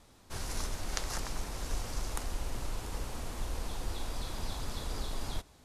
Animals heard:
Ovenbird